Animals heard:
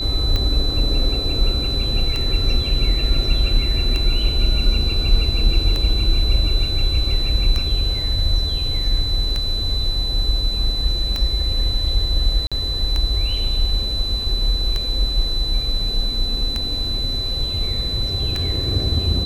Black-capped Chickadee, Great Crested Flycatcher, Northern Cardinal, Northern Flicker